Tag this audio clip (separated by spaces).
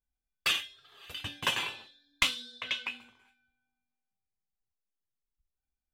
disches fall reberb pot